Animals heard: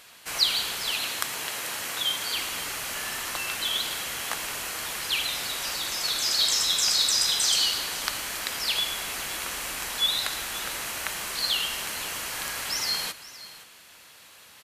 Blue-headed Vireo, Hermit Thrush, Ovenbird